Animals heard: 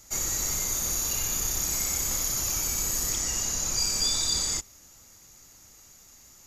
Hauxwell's Thrush, Piratic Flycatcher, unidentified bird